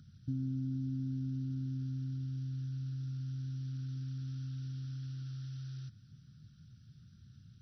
Tape Bass 13
Lo-fi tape samples at your disposal.